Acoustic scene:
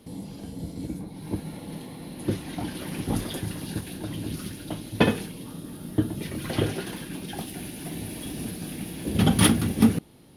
kitchen